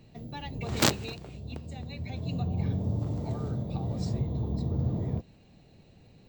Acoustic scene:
car